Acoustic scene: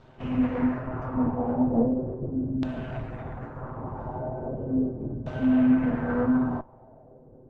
subway